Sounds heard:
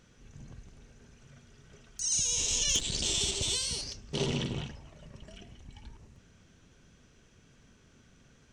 sink (filling or washing), domestic sounds and home sounds